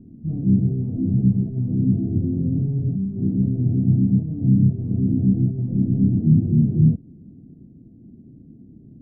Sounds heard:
guitar, plucked string instrument, musical instrument, music